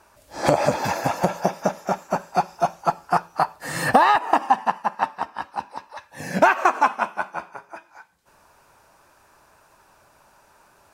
Evil Laugh 3
Evil, Crazy Laughing from Deep voiced Man
Guy, Laughter, Evil, Mad, Villain, Deep, Free, Villainous, Bad, Laugh, Man, Crazy